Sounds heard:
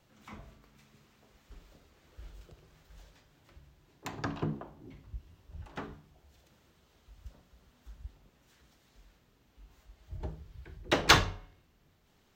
door open close, footsteps